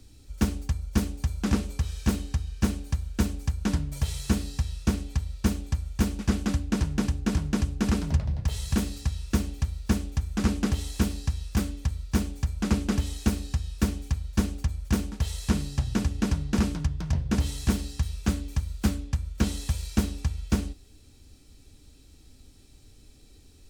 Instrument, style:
drum kit, jazz